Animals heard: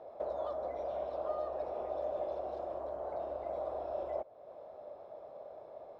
Canada Goose, Red-winged Blackbird